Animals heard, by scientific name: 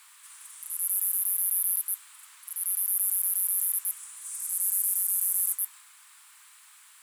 Myopsalta mackinlayi